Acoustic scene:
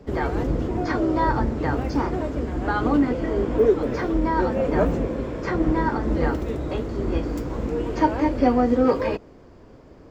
subway